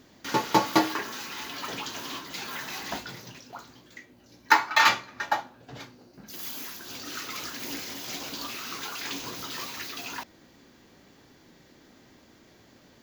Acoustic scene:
kitchen